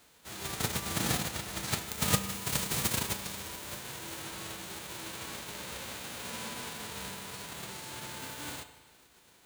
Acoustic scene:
street